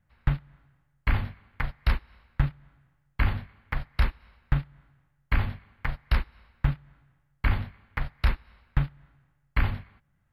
self made drum loop 1
drum-loop, drums, beat, loop, rhythm